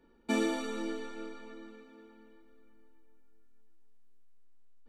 A different bell rings out to inform customers via the public announcement speaker system.
announcement, attention, call, commutor, custommers, public, sound, speaker